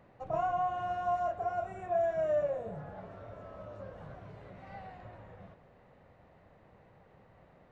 B01h59m27s03oct2007 ZapataVive
Somebody shouting "Zapata Vive!" (Zapata Lives!) during the memorial March / demonstration (2. Okt 2007) for the 2 of October 1968 Massacre in Mexico-City. Recorded on the Main Plaza of Mexico City with Fostex FR2-le and Sennheiser ME66/p6.
2-de-octubre, demonstration, manifestation, mexico, politics, zapata, zocalo